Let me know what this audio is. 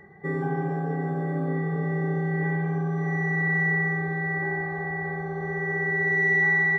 A strange discordant plaintive sound - original source material was a couple of guitar samples I recorded. These have been heavily processed and modulated. A bell-like sound creeps in. Part of my Atmospheres and Soundscapes pack which consists of sounds, often cinematic in feel, designed for use in music projects or as backgrounds intros and soundscapes for film and games.